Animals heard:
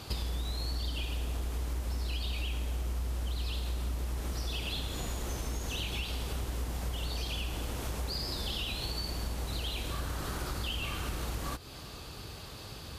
American Robin, Brown Creeper, Eastern Wood pewee, Red-eyed Vireo